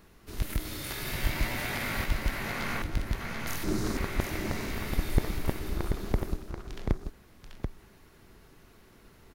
2-bar dark ambient pad that rises and falls in pitch combined with a
rhythmic click/glitch in the 2nd half of the bar; made with Ableton
Live and Adobe Audition